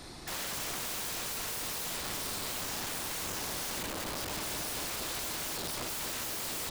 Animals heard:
Rufous-collared Sparrow, Yellow-backed Oriole